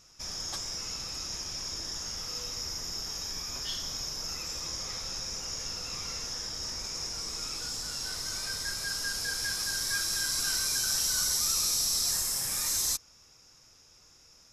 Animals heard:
Amazonian Motmot, Buff-throated Woodcreeper, Hauxwell's Thrush